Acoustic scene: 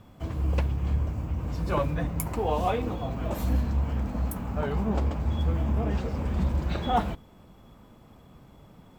street